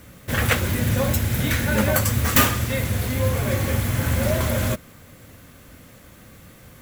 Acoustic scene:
restaurant